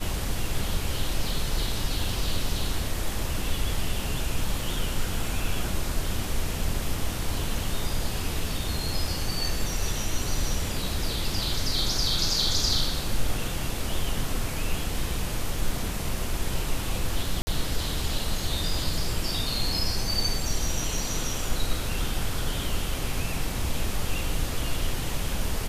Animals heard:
Ovenbird, Red-eyed Vireo, Winter Wren